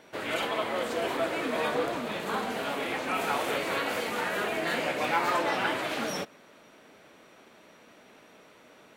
20060311.street.voices
lively ambiance of pedestrian street with lottery peddlers many other voices / ambiente de calle peatonal con muchas voces, incluyendo vendedores de lotería
streetnoise, voice, binaural, field-recording, city